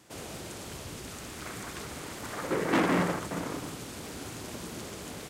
large-storm-merged
This clip was made because I was looking for a strong thunderstorm sound effect for a school play.
(I could be wrong of course!)
Hope this helps someone looking for a long, strong storm with high winds, loud rain, and many thunderbolts! (the thunderbolts are duplicated throughout the file; the original file contained a much more natural and less angry storm)
compilation, hurricane, loud, mix, rain, roaring, storm, thunder, wind